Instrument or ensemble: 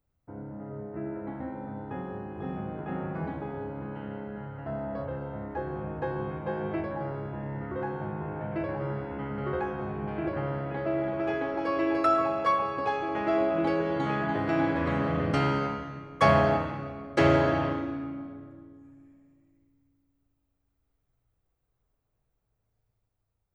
solo piano